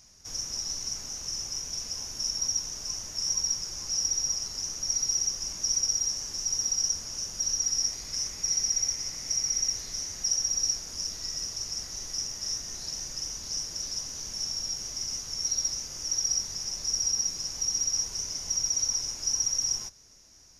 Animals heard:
Black-faced Antthrush, Ferruginous Pygmy-Owl